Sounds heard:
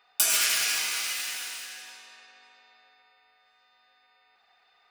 hi-hat, cymbal, percussion, musical instrument, music